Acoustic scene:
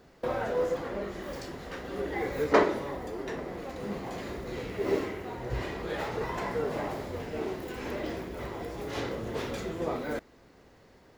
crowded indoor